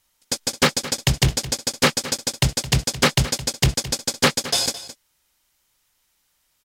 16 beat drum-loop sampled from casio magical light synthesizer
drum, loop, magicalligth, percs